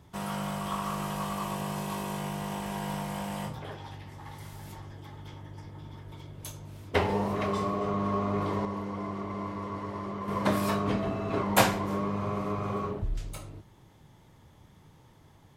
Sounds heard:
coffee machine